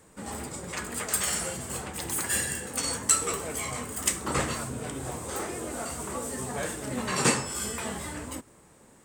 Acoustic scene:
restaurant